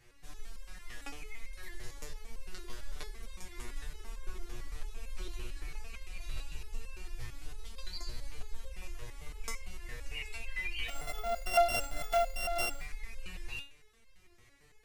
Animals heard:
Hawaii Amakihi, Red-billed Leiothrix, Warbling White-eye